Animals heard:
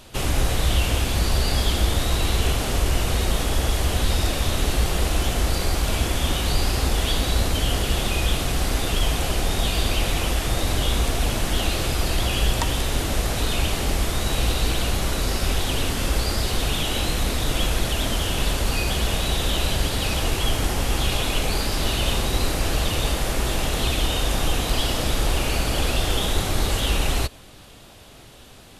Eastern Wood-Pewee, unidentified bird